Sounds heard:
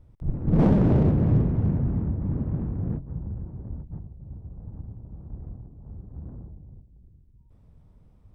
wind